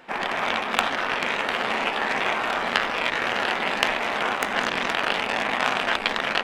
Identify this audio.
Lots of marbles.